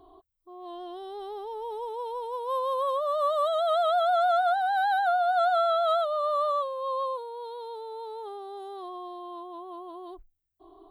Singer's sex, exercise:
female, scales